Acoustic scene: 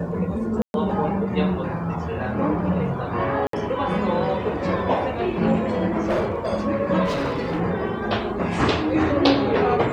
cafe